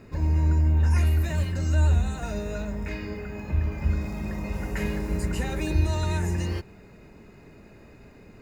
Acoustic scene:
car